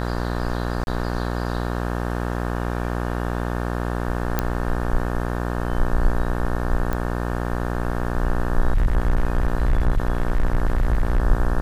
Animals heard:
Hermit Thrush, Ovenbird